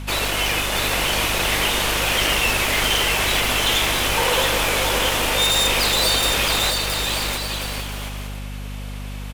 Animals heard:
American Robin, Hermit Thrush